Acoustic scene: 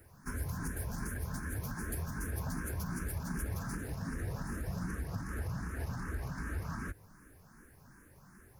car